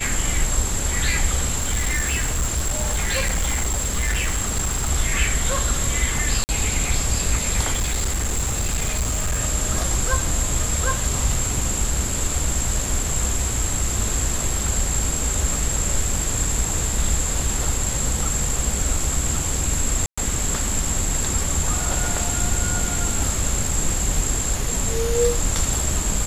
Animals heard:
Cabanis's Wren, Long-tailed Manakin, White-tipped Dove